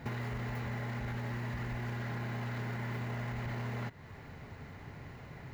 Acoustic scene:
kitchen